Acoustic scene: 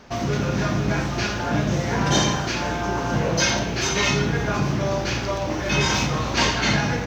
crowded indoor